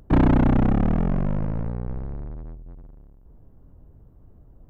Vermona DRUM 12
From the Drum 1 Channel of the Vermona DRM 1 Analog Drum Synthesizer